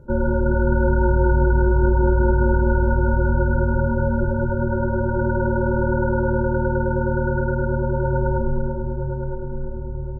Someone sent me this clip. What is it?
Long drone, chimes
Slowly ascending and descending drone with rising and falling artificial harmonic feedbacks - very, very deep bottom end. This is a heavily processed sample that was constructed from the digital input of my Ibanez TCY10 acoustic guitar running directly into my computer via an Audigy2ZS device.